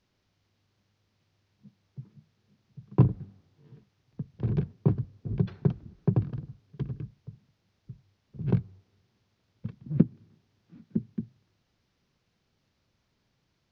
Contact Stair Creak 1
Creaks and groans. Muffled with a bit of crunch from microphones
Microphone: 2 x cDucer contact mic's in stereo
Wood, France, Noirlac-Abbey, Muffled, Groans